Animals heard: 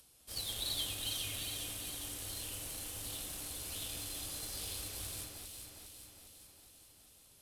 Red-eyed Vireo, Veery